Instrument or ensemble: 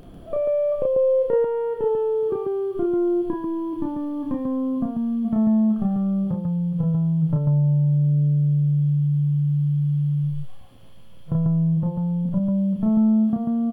electric guitar